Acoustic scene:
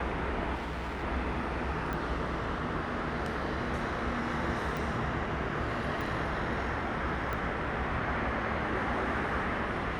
street